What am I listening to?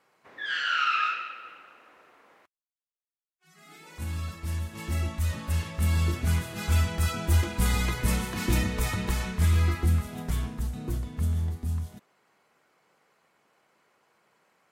CAR BRAKING
Listen the car breaking